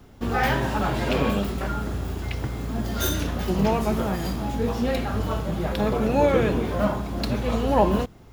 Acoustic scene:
restaurant